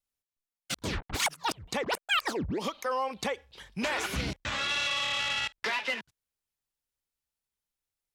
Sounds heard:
scratching (performance technique), singing, human voice, musical instrument, music